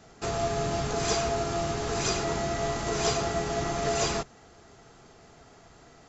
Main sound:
slide rail